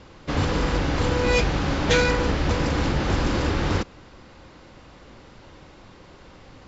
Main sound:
slide rail